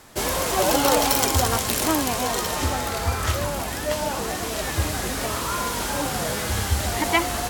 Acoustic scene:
park